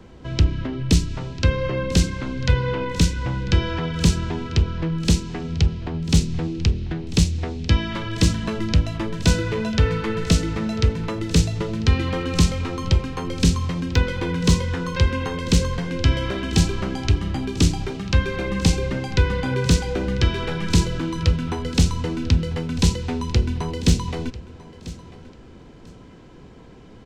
Tecno pop base and guitar.
Synths:Ableton live,Silenth1,Kontakt.
acoustic, base, chord, clean, electric, guitar, loop, metal, original, pop, quantized, rhythm, synth-bass, Tecno, track